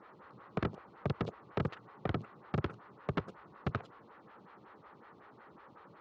fingers tapping hard surface